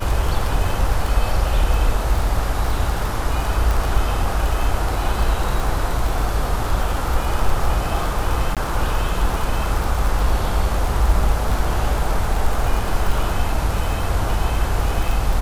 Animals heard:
Red-breasted Nuthatch